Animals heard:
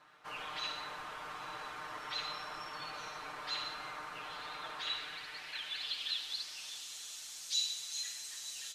American Robin, Black-throated Green Warbler, Common Yellowthroat, Red-eyed Vireo